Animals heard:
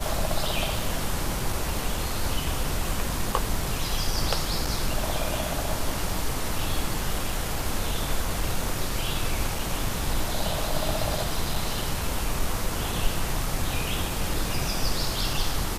Chestnut-sided Warbler, Ovenbird, Red-eyed Vireo